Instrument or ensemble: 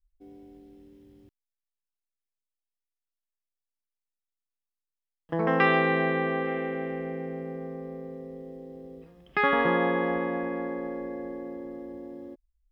electric guitar